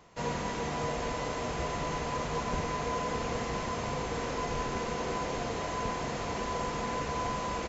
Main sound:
fan